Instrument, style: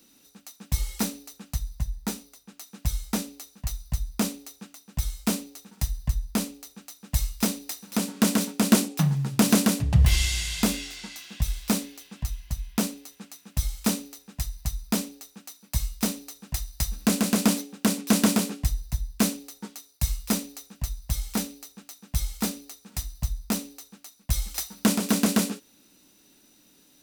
drum kit, funk